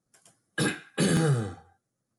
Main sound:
throat clearing